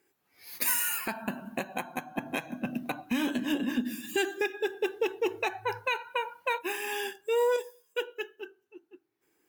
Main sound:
laughter